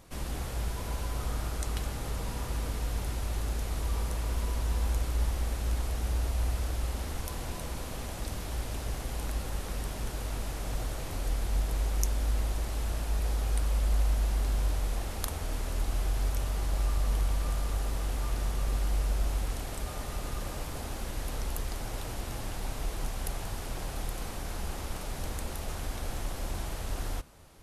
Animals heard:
Canada Goose